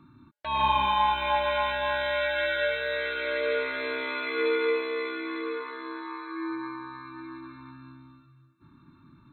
Siren-Ish Sound